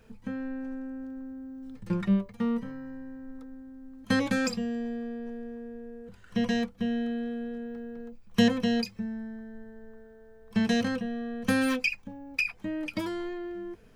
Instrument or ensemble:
acoustic guitar